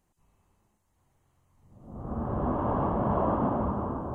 I edited my own breath to create this large dragon breath sound.
breath, breathe, dragon, low-freq, snore